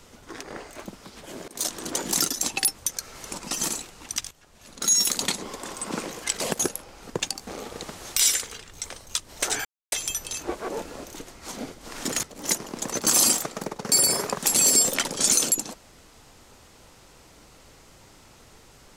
tools rummaging through tools ext metal debris